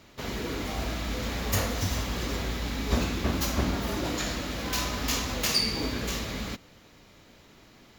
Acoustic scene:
cafe